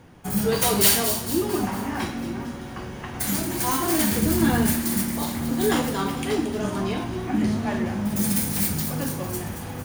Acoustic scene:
restaurant